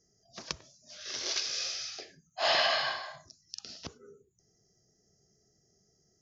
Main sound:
sigh